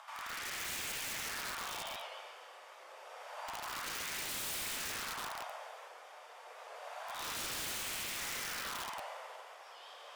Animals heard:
Hermit Thrush, Red-eyed Vireo